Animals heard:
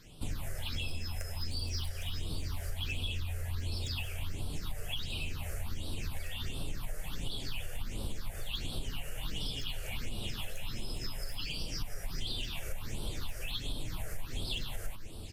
Black-throated Green Warbler, Ovenbird, Red-eyed Vireo, Scarlet Tanager, Wood Thrush